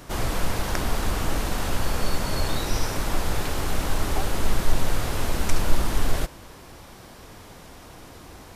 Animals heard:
Black-throated Green Warbler